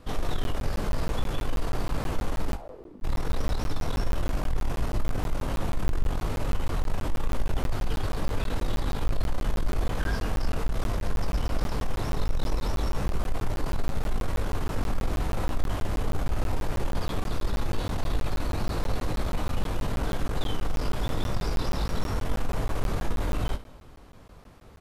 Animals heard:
Dusky Flycatcher, Green-tailed Towhee, Mountain Quail, Yellow-rumped Warbler